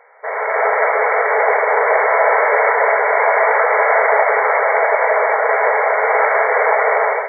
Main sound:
fan